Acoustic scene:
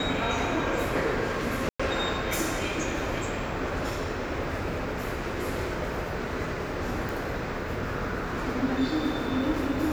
subway station